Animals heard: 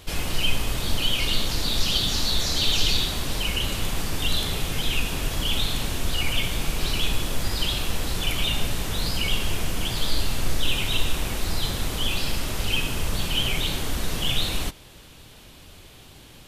Ovenbird, Red-eyed Vireo